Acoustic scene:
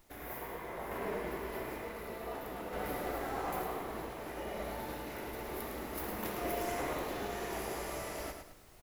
subway station